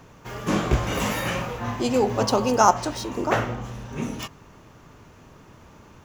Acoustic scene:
restaurant